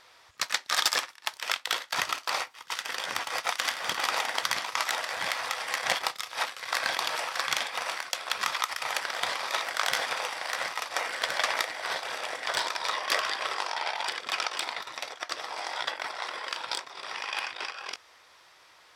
Coffee & Spice Grinder 1
A stereo recording of a hand cranked coffee and spice grinder grinding whole black peppercorns finely. The grinder is made of wood and steel with cast iron, serrated male and female conical grinding surfaces. Zoom H2 front on-board mics.
crushing, grinding, pepper, stereo, mill, xy